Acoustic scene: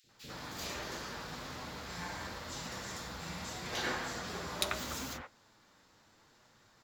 cafe